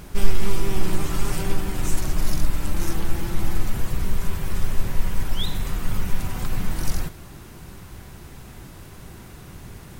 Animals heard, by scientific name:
Chorthippus albomarginatus